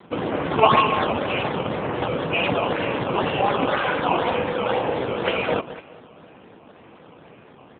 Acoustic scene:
subway station